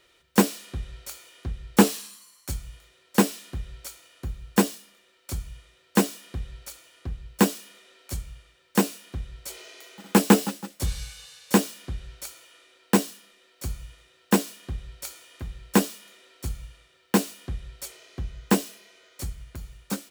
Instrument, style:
drum kit, rock